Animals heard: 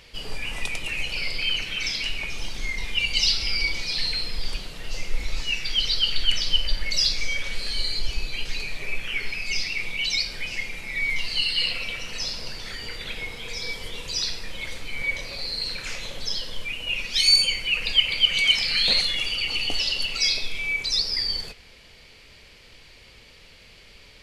Apapane, Hawaii Creeper, Iiwi, Omao, Red-billed Leiothrix